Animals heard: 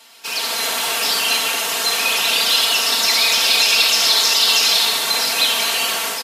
Ovenbird, Red-eyed Vireo, Scarlet Tanager